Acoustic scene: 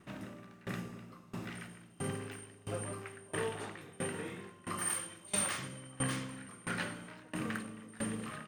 cafe